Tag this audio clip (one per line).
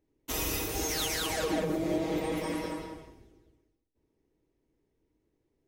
impact
background
futuristic
stinger
woosh
rise
metal
noise
cinematic
game
horror
moves
opening
abstract
metalic
destruction
Sci-fi
transition
morph
dark
atmosphere
scary
transformation
glitch
drone
transformer
hit